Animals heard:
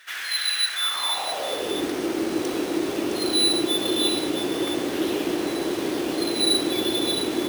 Black-capped Chickadee